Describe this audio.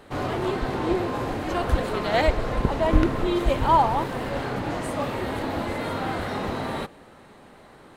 ambience - people busy shopping mall
Ambience inside a busy shopping mall.
Town, Shopping, Mall, Ambience